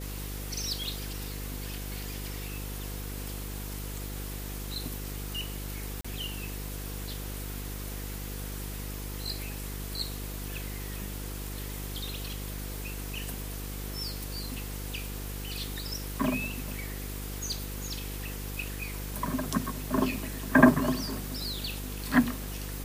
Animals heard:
Mocking Cliff-Chat